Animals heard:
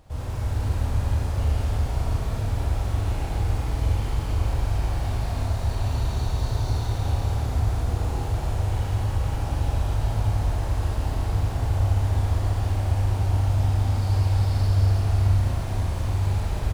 Common Yellowthroat, Cooper's Hawk, Ovenbird, Red-eyed Vireo